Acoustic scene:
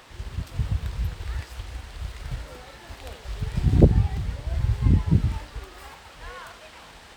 park